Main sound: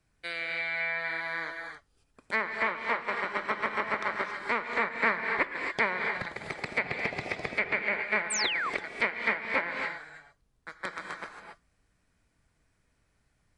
sheep or goat bleat